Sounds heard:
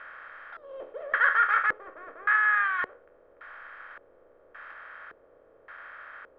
laughter, human voice